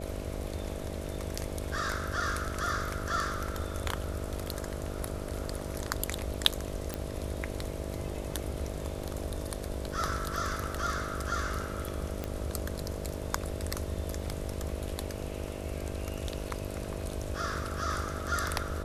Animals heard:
American Crow